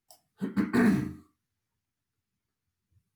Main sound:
throat clearing